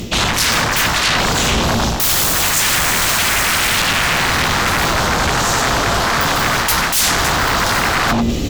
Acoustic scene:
subway